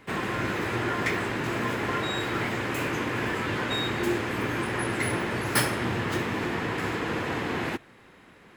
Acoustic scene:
subway station